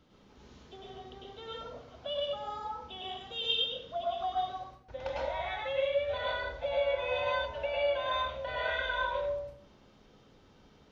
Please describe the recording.
Children's Toy Scatting Audio
Three samples of two different toys with audio of child sounding scatting. You wouldn't think I'd find three instances of this in one day, but I did, and all of it is pretty good for weird sampling.
children, gibberish, groove, jazz, kid, low-quality, sample, scat, sing, toy, vocal, voice